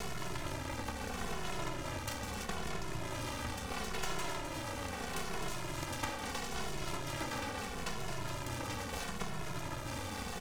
metal delivery dolly with milk crates push through double door and into depanneur corner store store banging around bgsound2
corner, store, milk, push, double, through, delivery, dolly, banging, depanneur, crates, around, metal, door, into